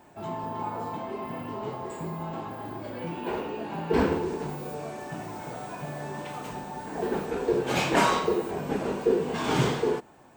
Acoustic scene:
cafe